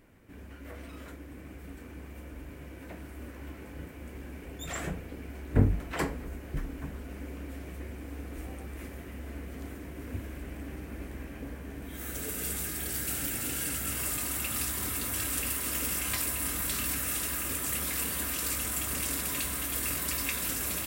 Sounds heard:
door open close, running water